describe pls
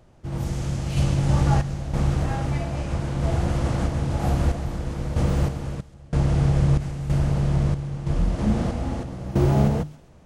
One of a series of recordings made on a bus in florida. Various settings of high and lowpass filter, mic position, and gain setting on my Olympus DS-40. Converted, edited, with Wavosaur. Some files were clipped and repaired with relife VST. Some were not.